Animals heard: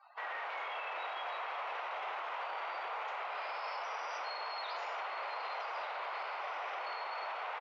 Black-throated Green Warbler, Hermit Thrush, Yellow-rumped Warbler